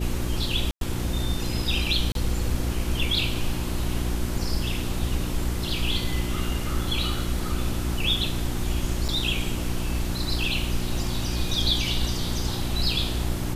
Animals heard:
American Crow, Blackburnian Warbler, Hermit Thrush, Ovenbird, Red-eyed Vireo